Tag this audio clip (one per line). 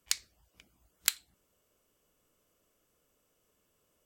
Button
Flashlight
Off
On
Plastic
Switch